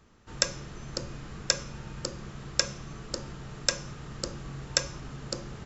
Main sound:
valve